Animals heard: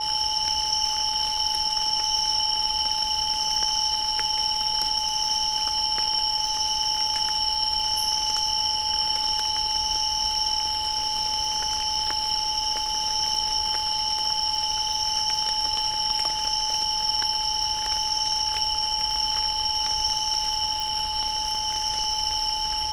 White-eared Ground-Sparrow